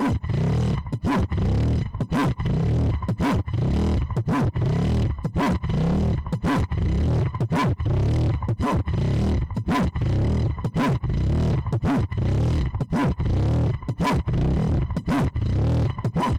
saw brain
bass, fx, reason, saw, woble